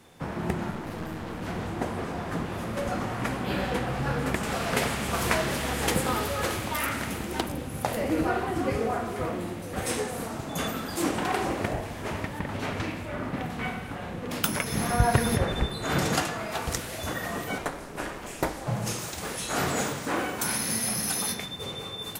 it's the subway in london